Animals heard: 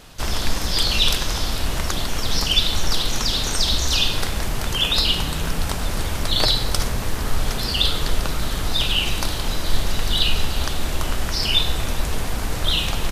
Ovenbird, Red-eyed Vireo